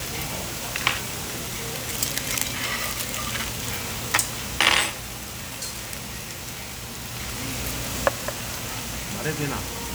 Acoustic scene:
restaurant